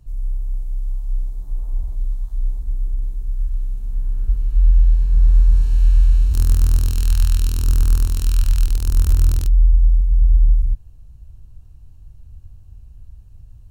As usual.. A Triple OSC was used. I played with the different possibilities... Sine, triangle, saw, square waves were used here.
It may cause damage on high volume (maybe?)
Effects: Phaser, Reverb.
After recording, the entire soundshape was inverted.